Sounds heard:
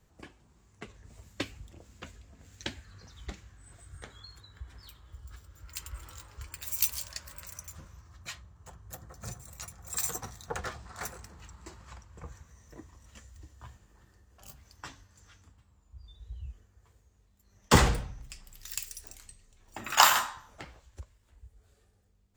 door open close, footsteps, keychain